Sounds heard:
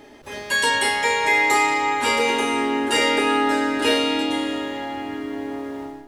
harp, musical instrument, music